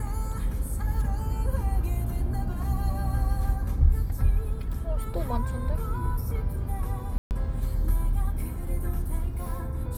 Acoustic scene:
car